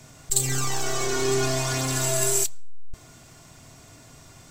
Tweaked percussion and cymbal sounds combined with synths and effects.
Drill, SciFi, Noise, Laser, Beam, Phaser, Space, Futuristic, Effect